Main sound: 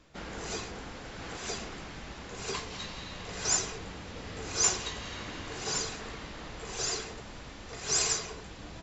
slide rail